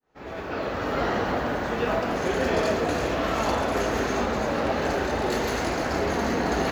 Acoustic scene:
crowded indoor